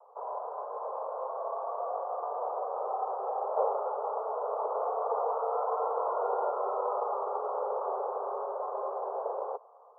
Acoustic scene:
subway station